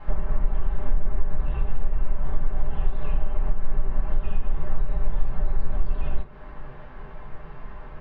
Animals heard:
Red-eyed Vireo, Winter Wren